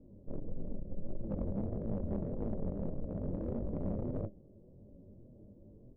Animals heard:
Clark's Nutcracker